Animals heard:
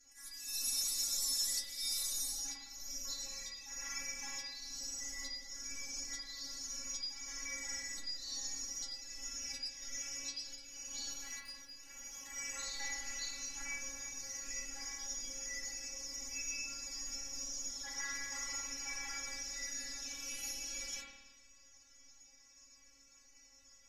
Black-faced Antthrush, Buff-breasted Wren, Hauxwell's Thrush, Russet-backed Oropendola, unidentified bird